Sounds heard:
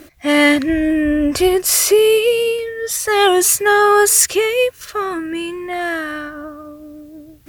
female singing, human voice, singing